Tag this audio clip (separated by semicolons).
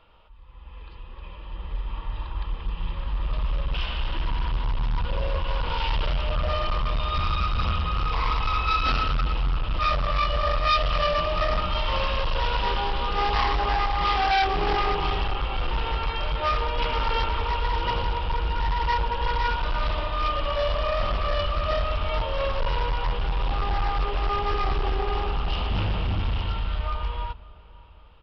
ambient; field-recording; street-singer; street; movie-sounds